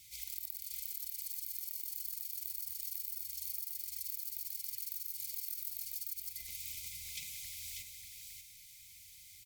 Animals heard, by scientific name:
Conocephalus fuscus